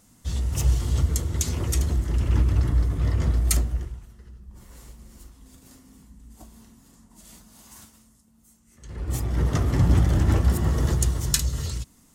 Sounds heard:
wardrobe drawer open close